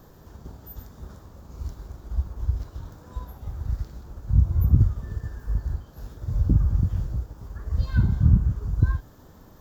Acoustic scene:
park